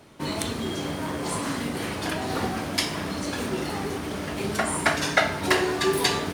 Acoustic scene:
restaurant